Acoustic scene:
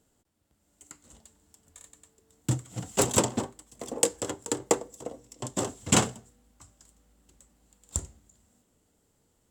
kitchen